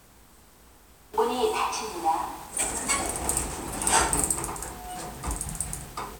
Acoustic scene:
elevator